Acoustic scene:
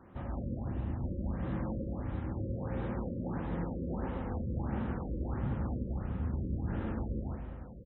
street